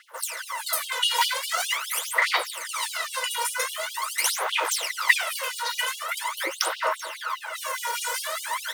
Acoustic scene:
restroom